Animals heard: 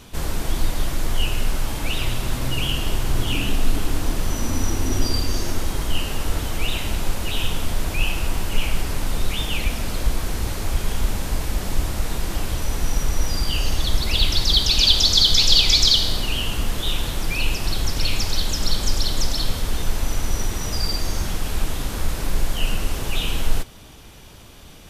Black-throated Green Warbler, Ovenbird, Scarlet Tanager